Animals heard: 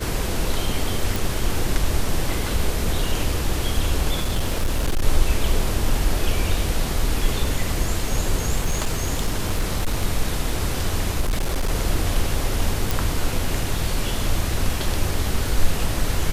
Black-and-white Warbler, Red-eyed Vireo, White-throated Sparrow